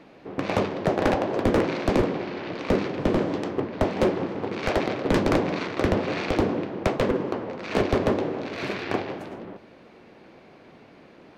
Ilotulitus, raketit / Fireworks, rockets on New Year's Eve around midnight and right after
Ilotulitus uudenvuoden aattona Helsingissä lähiössä keskiyöllä ja sen jälkeen. Ilotulitusrakettien vilkasta pauketta lähellä ja kauempana. Suomi 100 v.
Äänitetty / Rec: Zoom H2, internal mic
Paikka/Place: Suomi / Finland / Helsinki
Aika/Date: 01.01.2017
Celebration, Field-Recording, Finland, Finnish-Broadcasting-Company, Firework, Fireworks, Ilotulitus, Juhla, Juhlinta, New-Year, Pauke, Raketit, Raketti, Soundfx, Suomi, Tehosteet, Uusivuosi, Yle, Yleisradio